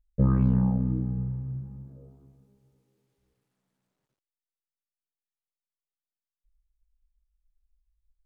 An evolving bass/pad I patched using subtractive synthesis. Convolution reverb added as well as some subtle distortion and post synth filtering. Please give me a mention if you use this :-)